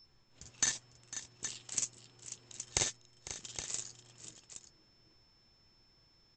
The sound of someone opening and closing a butterfly knife
butterfly-knife, metal